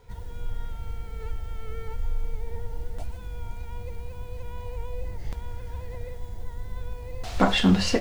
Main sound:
mosquito